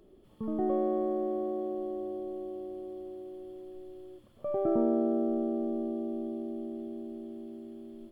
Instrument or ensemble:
electric guitar